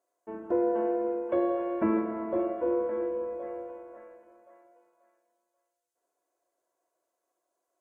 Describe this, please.
Happy and expectant phrase, part of Piano moods pack.
delay, expectant, happy, merry, phrase, piano, reverb